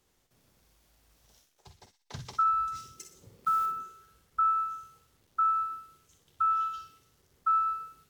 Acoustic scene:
car